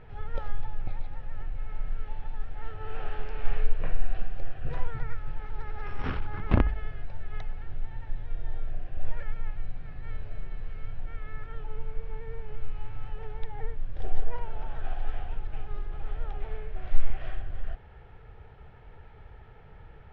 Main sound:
mosquito